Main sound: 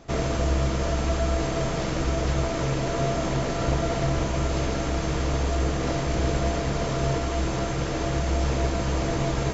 fan